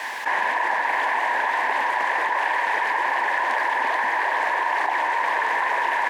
A nice loopable recording of the creek at bobolink trail in Boulder, Colorado.